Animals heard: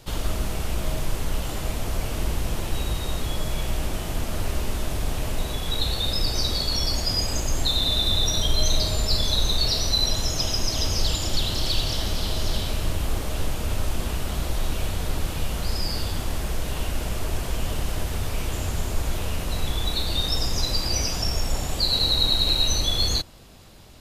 Black-capped Chickadee, Eastern Wood pewee, Ovenbird, Red-eyed Vireo, Winter Wren